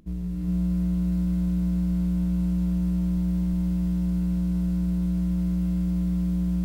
my mixer hum
I knew this mixer made some kind of noise! recorded with old phone pickup microphone.